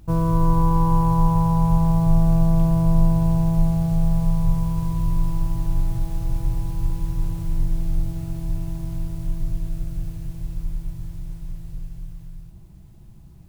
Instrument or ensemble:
grand piano